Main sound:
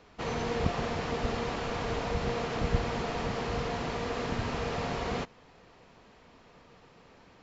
fan